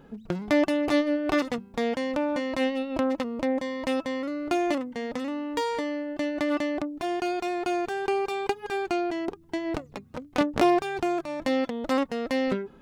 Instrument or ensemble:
acoustic guitar